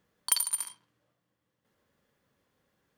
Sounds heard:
coin (dropping), domestic sounds and home sounds